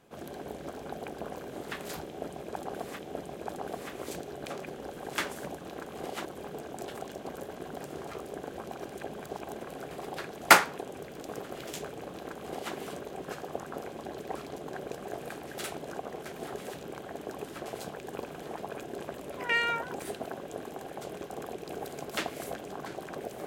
Kitchen Ambiance Sound
Ambiance of boiling water, chopping, washing of cutting board, and meows.